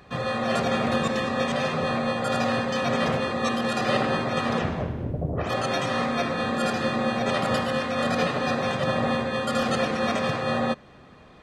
ctk811 circuitbend (8)
sci-fi alarm 3
Edited and normalised in Sound Forge 13
circuit-bending, digital, electronic, noise, scifi-sfx